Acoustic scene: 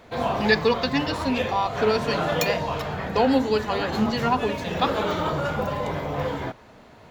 crowded indoor